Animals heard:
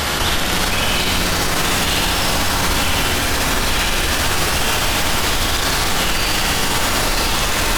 Eastern Wood pewee, Red-eyed Vireo